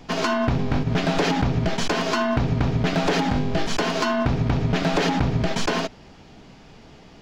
drummer X remix 3 (original : "junk break" by VEXST)
VST slicex combination + FL studio sequencer + db glitch effect vst
groovy, loops, drum, quantized, loop, drumloops, drums, beats, beat